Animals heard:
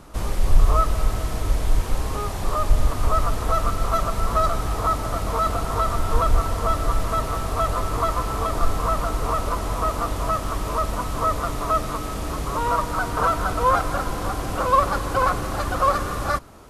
Canada Goose